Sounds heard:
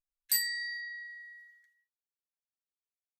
bicycle bell, alarm, bicycle, vehicle, bell